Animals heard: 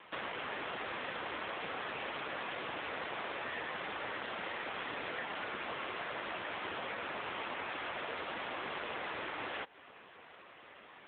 Erckel's Francolin